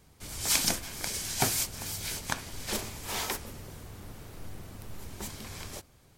wood 02d socks onoff
Putting socks on/off on a wooden floor. Recorded with a ZOOM H2 in a basement of a house: a large wooden table placed on a carpet over concrete. Normalized with Audacity.
step, footstep, footsteps, steps